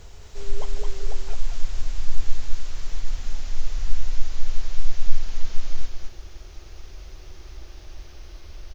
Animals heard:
Hawaiian Petrel